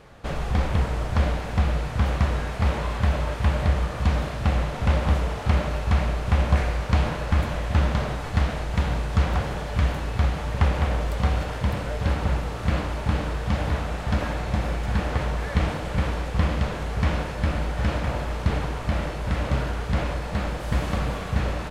stere-atmo-schoeps-m-s-forest-drums
distant drums in Forrest